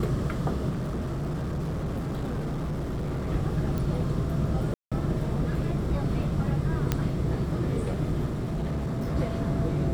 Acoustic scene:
subway